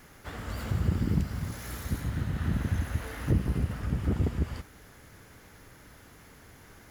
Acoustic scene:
street